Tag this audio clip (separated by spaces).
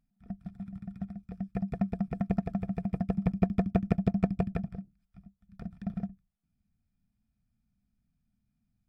c4 delphi pipe pipes plastic pvc rubber s1 s4 spring string